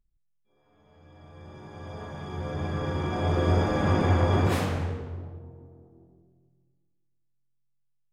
Robo Walk 01E
Orchestral suspense cluster using various instruments in a crescendo fashion.